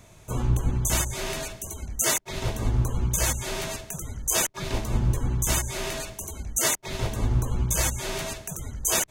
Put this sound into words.
Hard Hip Hop beat made from various recently uploaded free sounds.
173164 - Bliss bass kicks
173163 - Bliss Hard Snares
172976 - Bliss - Bass stabs
173003 - puniho tape recorder
beat, breakbeat, tape, dance, bpm, percussion, sequence, 105bpm, hard, 105-bpm, retro, loop, hiss